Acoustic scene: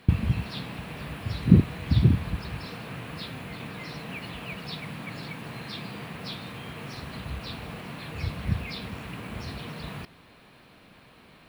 park